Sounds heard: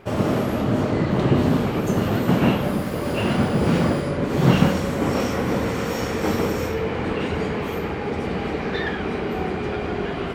subway and metro and underground, rail transport, vehicle